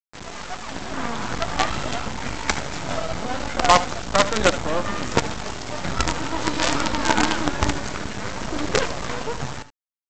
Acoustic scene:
park